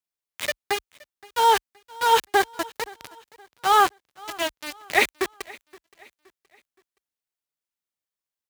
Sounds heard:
chuckle and chortle, laughter, human voice